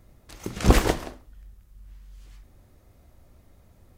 bag down 6
Can be used as a body hit possibly.
bag, body-hit, impact, rucksack